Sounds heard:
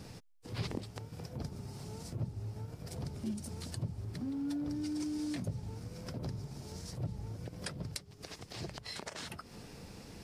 car, motor vehicle (road), vehicle